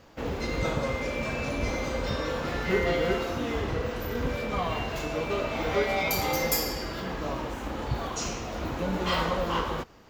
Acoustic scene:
subway station